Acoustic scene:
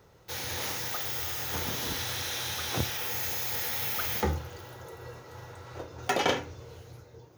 restroom